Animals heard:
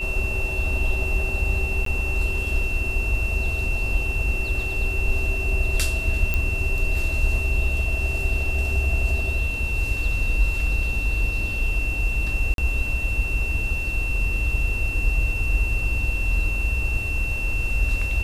American Goldfinch, Ovenbird, Red-eyed Vireo